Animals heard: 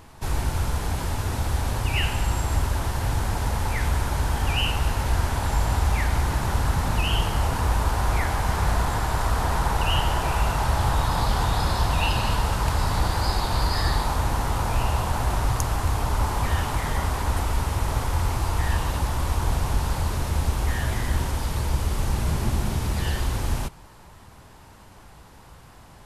American Goldfinch, Common Yellowthroat, Veery